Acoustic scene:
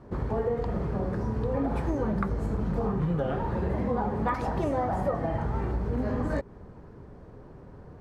restaurant